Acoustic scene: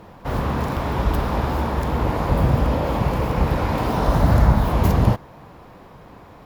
street